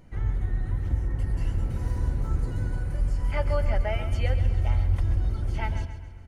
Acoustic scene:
car